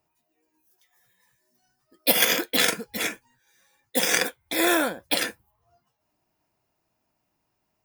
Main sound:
cough